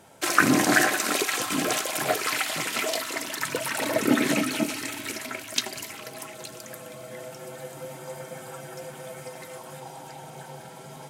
This toilet was recorded at a KOA camp ground in Winter Park, Florida, United States, in July 2009. I used a Zoom h4 and Audio Technica AT-822 single-point stereo microphone.